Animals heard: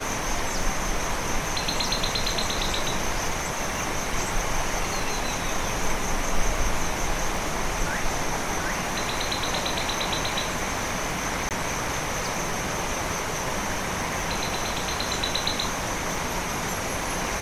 African Bare-eyed Thrush